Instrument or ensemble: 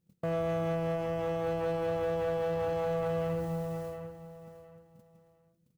contrabass